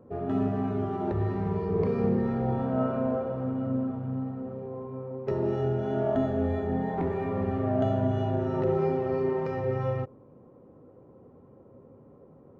Free soundtrack for using with Zombies/apocalypse type of movies.
movie, zombies, abandon, Thriller, soundtrack, apocalypse